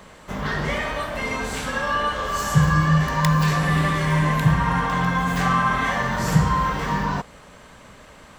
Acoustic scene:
cafe